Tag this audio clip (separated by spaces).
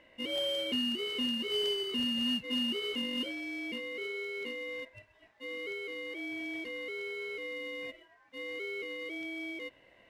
whistle tin